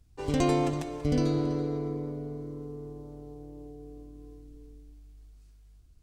7th chords played on a nylon string guitar, faster
chord, guitar, intro, nylon, seventh